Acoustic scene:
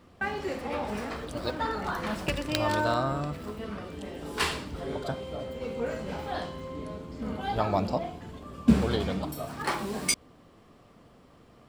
restaurant